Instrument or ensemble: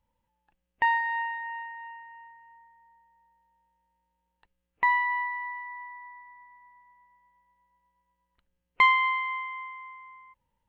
electric guitar